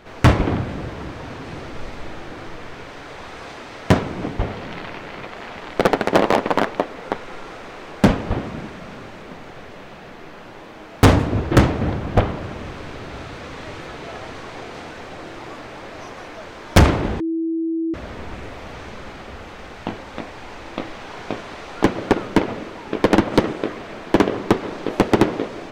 Summer Fireworks on the Beach
Friday night firework display in Bournemouth, UK. August 13th 2021. Field Recording of the whole display on the pier. From about a kilometre distance. Waves on the beach, crowds. Some wind noise. Applause at the end. Zoom H4n Pro woth Rode Videomic.
Field-Recording, beach, Crowd, Fireworks, summer, Bournemouth, evening, West-Cliff